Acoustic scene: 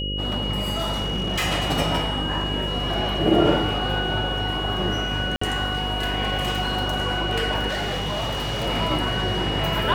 restaurant